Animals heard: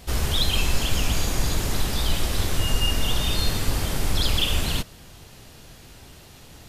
Hermit Thrush, Red-eyed Vireo